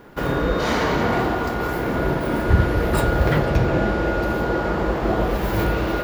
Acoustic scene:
elevator